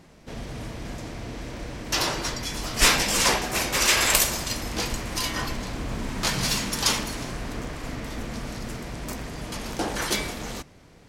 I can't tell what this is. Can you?
construction glass debris falling though chute into dumpster
chute, construction, debris, dumpster, falling, glass, into, though